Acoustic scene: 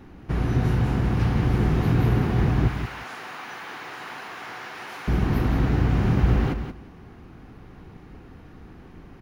subway station